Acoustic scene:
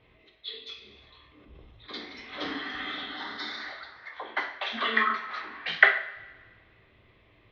elevator